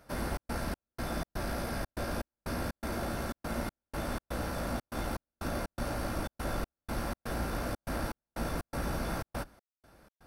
AC unit
Recording of A hotel air conditioner. Recorded with an H4nPro.
AC, Air-conditioner, Fan, unit